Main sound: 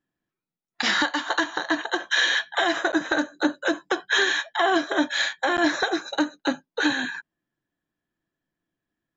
laughter